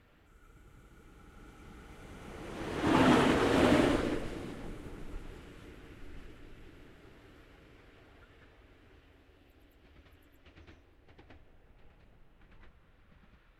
Train Passing By Medium Fast Speed L to R Night Amb
Multiple takes of a train passing by.
Locomotive, Railway, Field-Recording